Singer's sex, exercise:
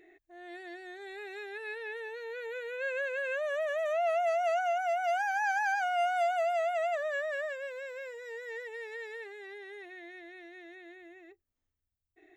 female, scales